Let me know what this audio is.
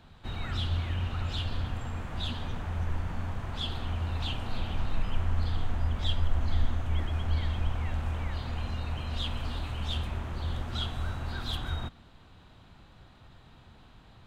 Quiet neighborhood stereo ambi with occasional bird chirp and several wind ruffles.